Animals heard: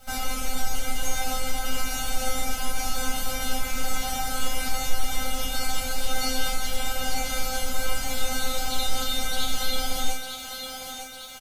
Blackburnian Warbler, Ovenbird